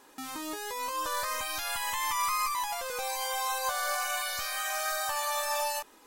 some kinda intro or fill for a fast pace track. i don't know what you'll do with it.
harmony, synth